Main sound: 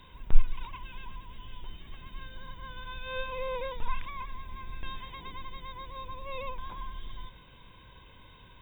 mosquito